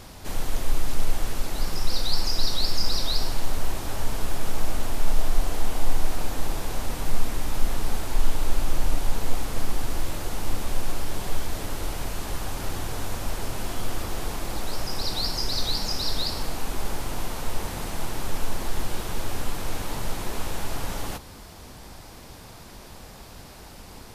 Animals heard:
Common Yellowthroat